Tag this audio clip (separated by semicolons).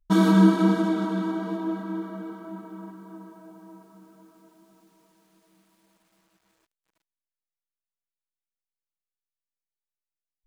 reverb; soundeffect